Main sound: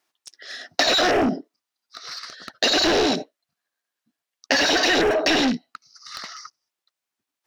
throat clearing